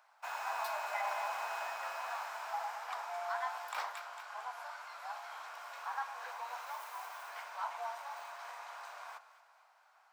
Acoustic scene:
subway station